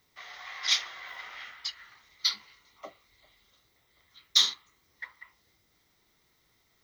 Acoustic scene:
elevator